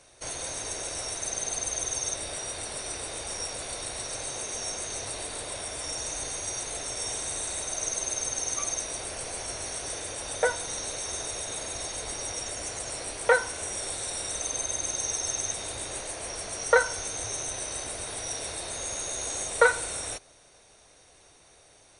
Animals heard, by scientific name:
Boana albomarginata, Boana faber